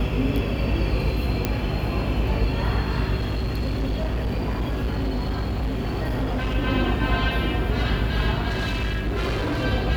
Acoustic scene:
subway station